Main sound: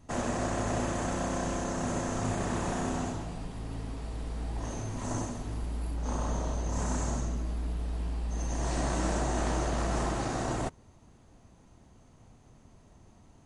jackhammer